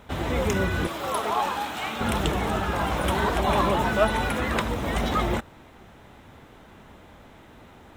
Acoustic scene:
park